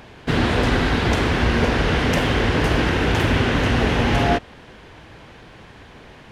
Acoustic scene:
subway station